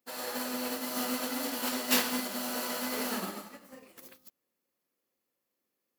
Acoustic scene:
cafe